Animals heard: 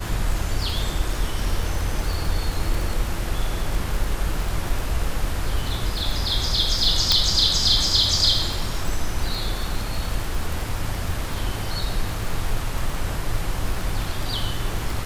Black-throated Green Warbler, Blackburnian Warbler, Blue-headed Vireo, Ovenbird